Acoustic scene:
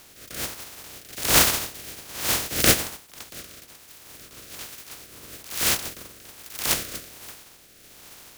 kitchen